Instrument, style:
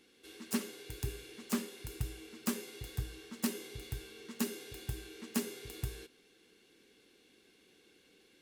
drum kit, rock